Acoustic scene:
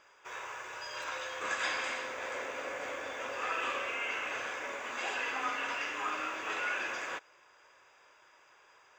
subway